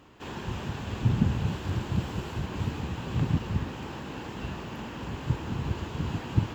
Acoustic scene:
residential area